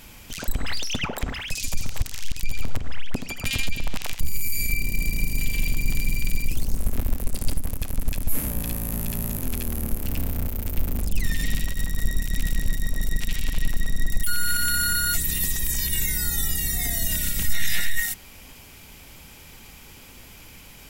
Fx Glitch 3
3, fx, glitch